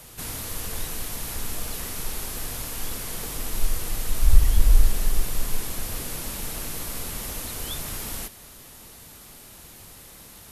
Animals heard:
House Finch